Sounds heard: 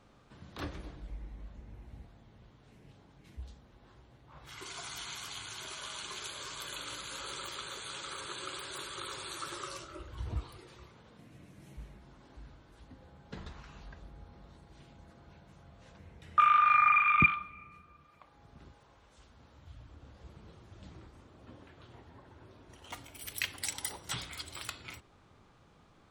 bell ringing, door open close, footsteps, keychain, running water